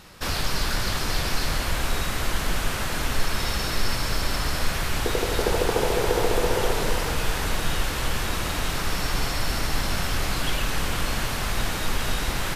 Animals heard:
Ovenbird, Pileated Woodpecker, Pine Warbler, Red-eyed Vireo